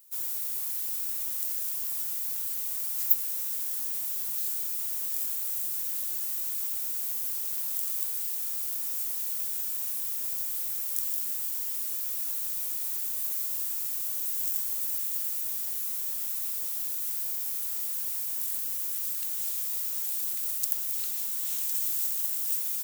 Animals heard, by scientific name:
Stenobothrus rubicundulus